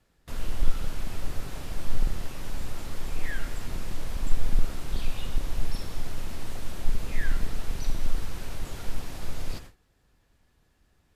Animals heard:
American Crow, Hairy Woodpecker, Red-eyed Vireo, Scarlet Tanager, Veery